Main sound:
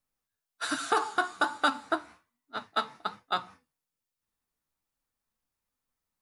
laughter